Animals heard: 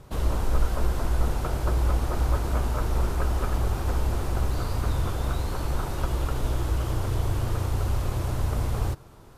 Eastern Wood pewee